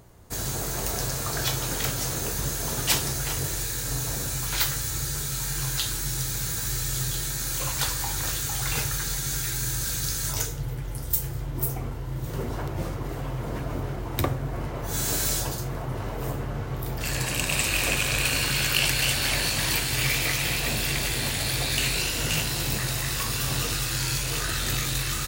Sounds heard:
running water